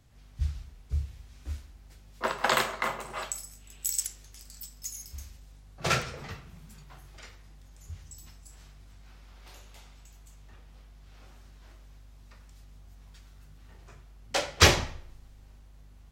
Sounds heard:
door open close, footsteps, keychain